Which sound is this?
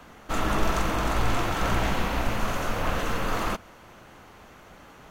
Traffic Verkehr elektrotram City Car
Recorded by me at night at 22 o'clock . In Potsdam
Car, City, elektrotram, night, verkehr